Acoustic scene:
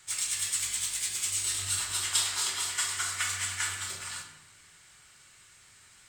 restroom